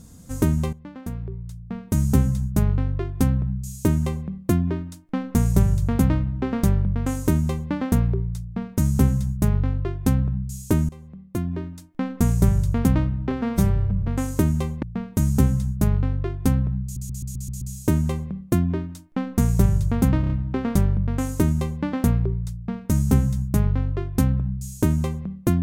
Main Theme
Main music theme for background in a video game
background-sound, Music, Theme